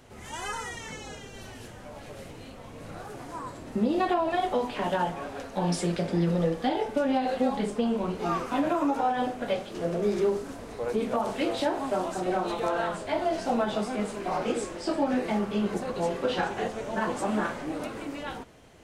20100804.ferry.interior
ambiance in ferry, with people talking and PA system. Olympus LS10 recorder